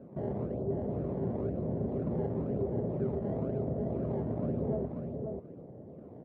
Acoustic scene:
bus